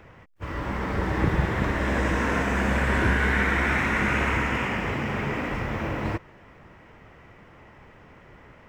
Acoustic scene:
street